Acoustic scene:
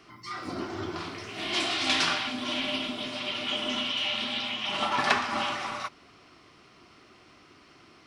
restroom